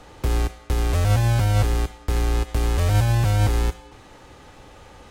Electrio Bass 130 BPM
A Electro Loop created using NI Massive and 3rd party effects